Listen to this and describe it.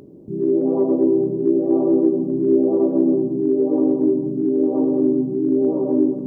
Vocal Synth Loop
Created with vocal sample, into simpler, created with fades and start point and playing two cords, i believe c minor and c major, i wouldn't know any better..
enjoy the loop
Vocal, cmajor, cminor, dance, ears, easy, electronic, fun, loop, loopage, loopmusic, loops, noise, piano, sample, simpler, snyth, sound, trance, vibe